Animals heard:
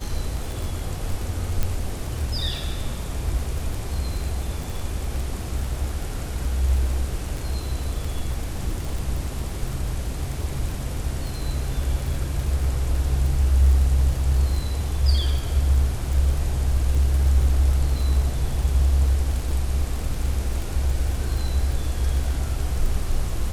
Black-capped Chickadee, Downy Woodpecker, Northern Flicker